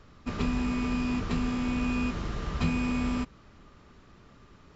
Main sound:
slide rail